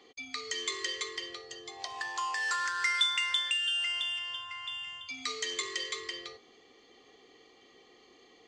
A simple alarm clock that sounds like one of your phone